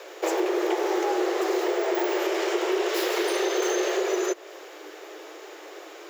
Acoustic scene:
residential area